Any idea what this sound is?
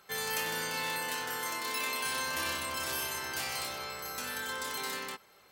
Wheel Music
Music composed stochastically using an algorithm which is illustrated here:
As the wheel enters each quadrant, notes are selected from a different chord based on the positions of the dots.